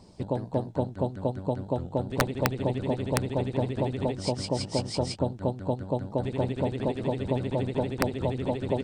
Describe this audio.
06-permanent.summer.officially.announced
an attempt at making 'music' using vocal elements only.
Title makes reference to a serendipitous mix of words appearing in that file